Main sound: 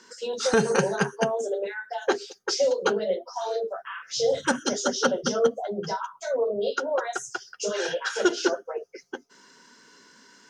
laughter